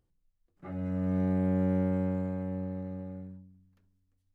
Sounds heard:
bowed string instrument, musical instrument, music